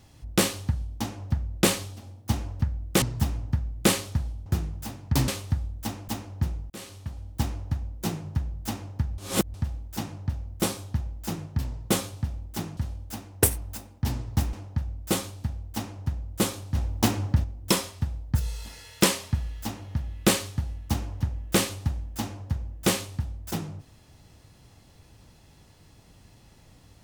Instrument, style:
drum kit, rock